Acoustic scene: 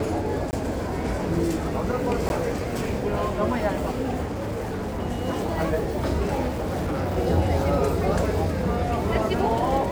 crowded indoor